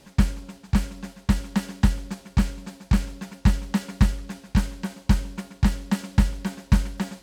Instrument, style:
drum kit, rock